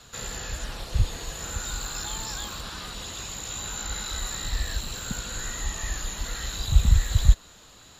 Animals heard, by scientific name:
Pteronemobius heydenii